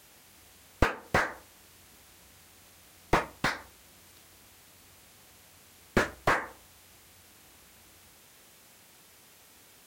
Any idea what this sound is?
handclaps sounds. Raw sound so you can tweak as much as you like. Recorded with Rode videomicNTG.
handclaps, hands, human-sounds